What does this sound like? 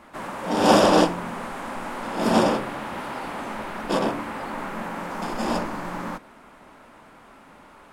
Jalousie hitting and crawling on a open window.
crawling, glass, jalousie, open, window